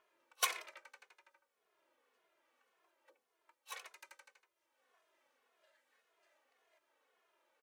FX Sproing 01
Wood snapping back into position; a kind of cartoonish SPROING!